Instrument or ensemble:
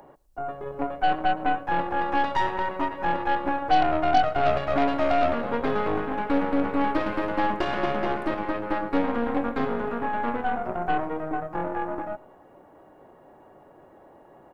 solo piano